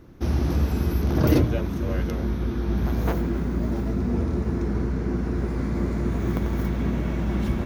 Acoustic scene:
subway